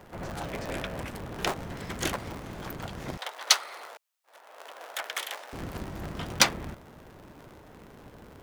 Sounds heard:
motor vehicle (road), vehicle